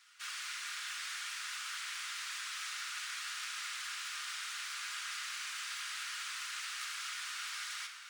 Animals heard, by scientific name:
Chorthippus acroleucus